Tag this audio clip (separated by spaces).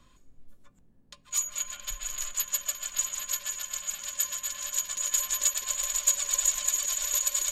steel metal aluminum round roll